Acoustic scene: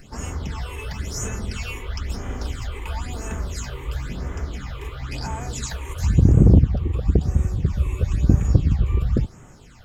car